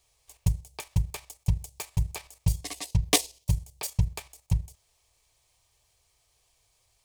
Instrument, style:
drum kit, latin